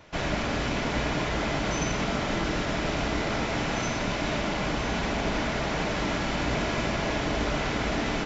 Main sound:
fan